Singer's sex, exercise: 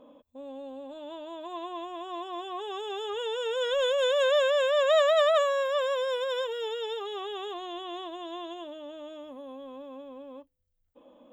female, scales